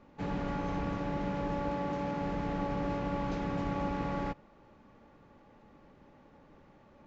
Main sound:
fan